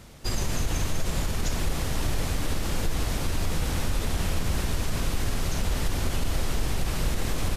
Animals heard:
Winter Wren